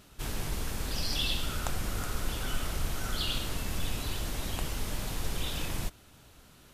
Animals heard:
American Crow, Red-eyed Vireo